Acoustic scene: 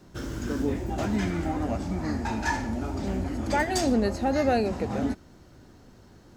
restaurant